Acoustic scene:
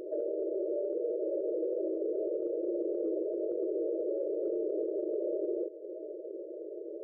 cafe